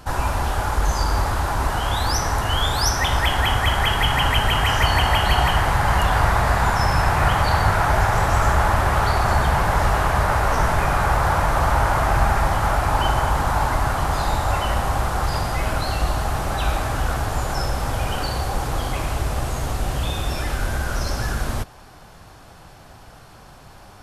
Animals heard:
American Crow, Gray Catbird, Northern Cardinal